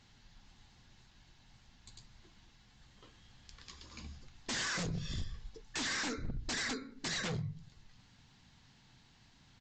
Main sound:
cough